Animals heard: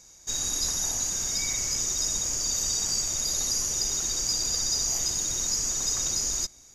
Spot-winged Antshrike